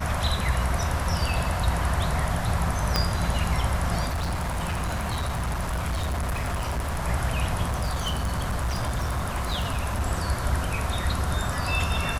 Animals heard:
Gray Catbird, Red-winged Blackbird